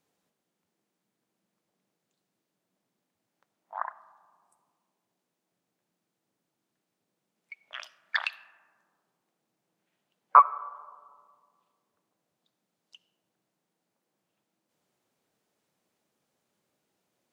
Toads Sh
A stereo field-recording of toads (Bufo bufo) in a pond during the mating season.Also present is a quiet frog and a distant sheep . Sony PCM-M10